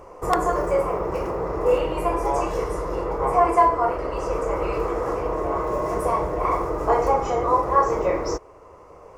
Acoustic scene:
subway